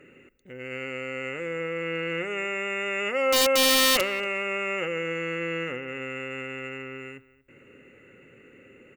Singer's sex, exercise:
male, arpeggios